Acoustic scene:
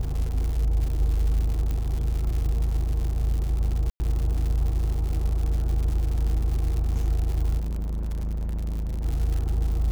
car